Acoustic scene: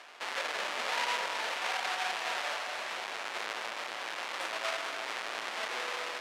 cafe